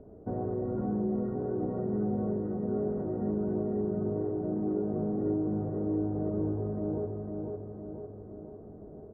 In Silence
atmosphere, soundscape, atmospheric, calm, meditation